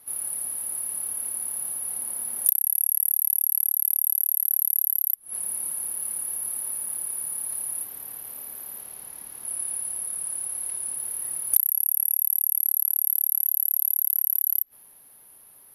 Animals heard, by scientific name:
Cyphoderris monstrosa